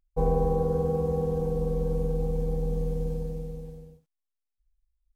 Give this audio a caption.
cello bell 2
Violoncello SFX Recorded
Cluster, Hit, Cello, Bell, Violoncello